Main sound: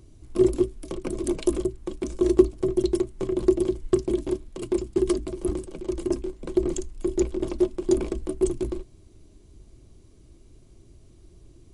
drip